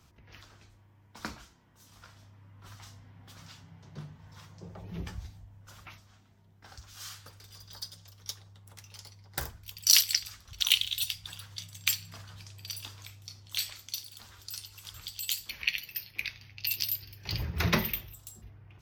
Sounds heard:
footsteps, keychain, window open close